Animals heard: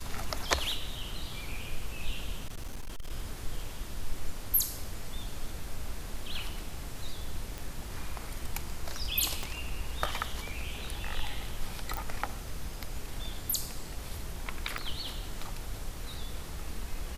American Robin, Black-throated Green Warbler, Eastern Chipmunk, Red-eyed Vireo, Scarlet Tanager